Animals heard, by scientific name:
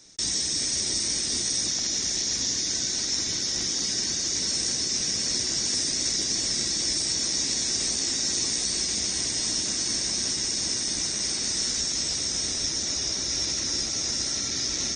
Thopha saccata